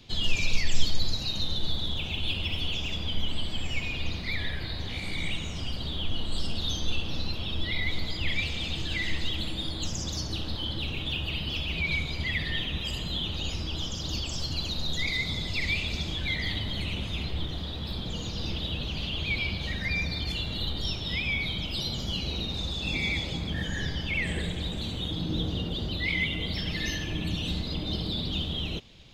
Birds singing at 7 AM on Mexico City. Recorded using an Audio Technica AT2020 microphone facing upwards.